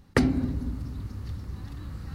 Metal coated tree with mallet and stick samples, recorded from physical portable recorder
The meadow, San Francisco 2020
metal metallic resonant percussive hit percussion drum tree field-recording industrial impact high-quality city